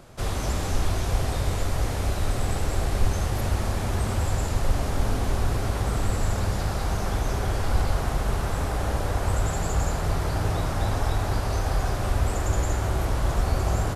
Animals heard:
American Goldfinch, Black-capped Chickadee